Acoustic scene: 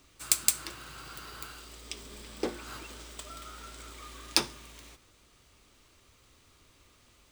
kitchen